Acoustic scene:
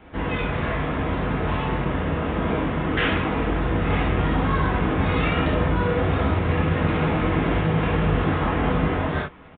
residential area